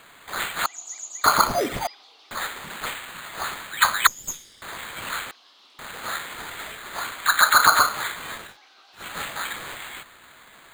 high-pitched call from a bird I couldn't see. Sennheiser MH60 + MKH30 into Shure FP24 preamp, Edirol r09 recorder. Decoded to mid-side stereo with free Voxengo VST plugin
ambiance, birds, countryside, field-recording, nature, south-spain, spring